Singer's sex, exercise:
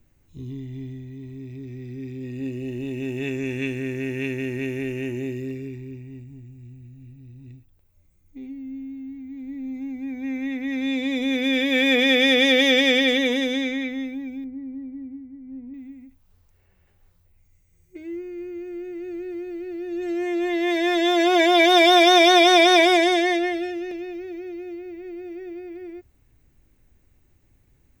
male, long tones